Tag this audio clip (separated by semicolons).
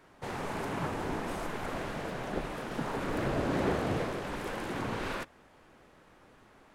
Ambience; AmetlladeMar; Beach; CalaXelin; Outdoor; Sea